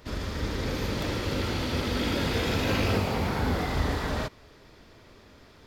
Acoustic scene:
residential area